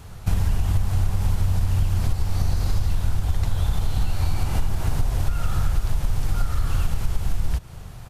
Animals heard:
American Crow, Black-throated Blue Warbler